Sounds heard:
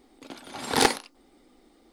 tools